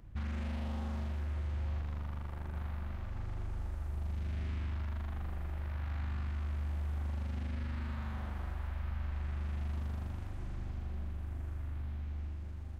Future Ambience Background. Cinematic Ambience Background. ambience atmosphere background effect electronic future fx pad processed sci-fi sfx sound-design synth
Album: Cinematic